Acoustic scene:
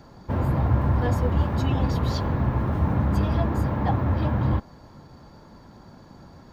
car